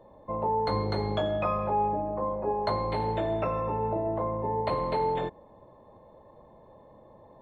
Dark loops 204 piano octave with melody short loop 60 bpm
This sound can be combined with other sounds in the pack. Otherwise, it is well usable up to 60 bpm.